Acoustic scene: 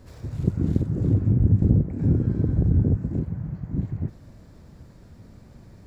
park